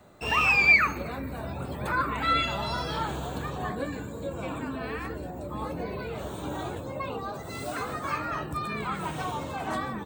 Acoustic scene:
park